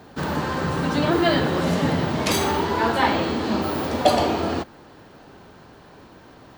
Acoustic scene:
crowded indoor